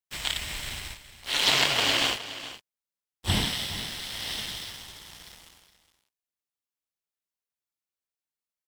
Stuffy nose
Nose, Sick, Stuffy